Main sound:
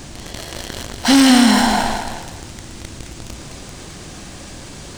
sigh